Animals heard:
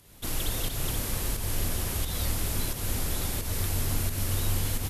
Hawaii Amakihi